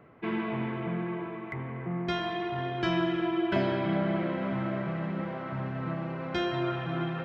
Ambient guitar X1 - Loop mode.
Synths: Ableton live,S3,Kontakt,Yamaha piano.